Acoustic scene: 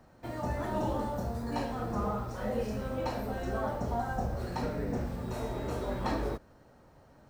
cafe